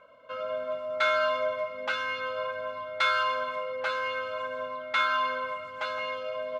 A churchbell ringing in the small village of Francheville (Belgium) - exterior recording - Mono.
Recorded in 2003
Tascam DAT DA-P1 recorder + Senheiser MKH40 Microphone.